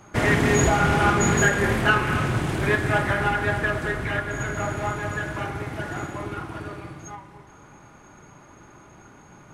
Siem Reap Streetlife
This is a recoding of an amplified rooftop broadcast on the street in Siem Reap Cambodia, accompanied by the typical traffic noise.
mini-disc, A/D, sound forge